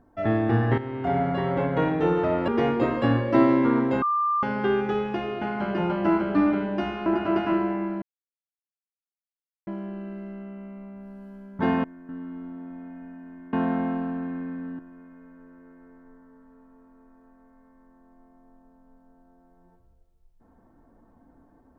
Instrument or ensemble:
solo piano